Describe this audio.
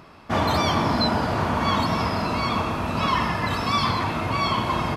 Recorded in the early morning from my guest house room window on my trusty Zoom H2. Hope it comes in useful to someone!